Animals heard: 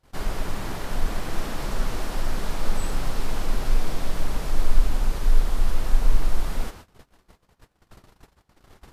White-throated Sparrow